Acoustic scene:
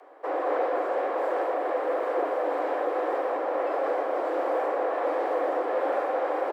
subway